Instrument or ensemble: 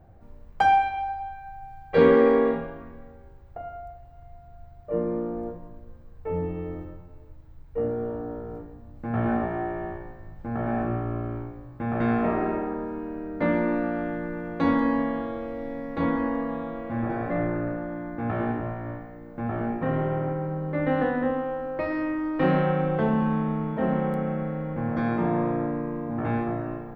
solo piano